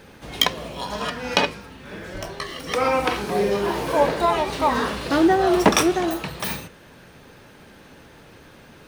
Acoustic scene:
restaurant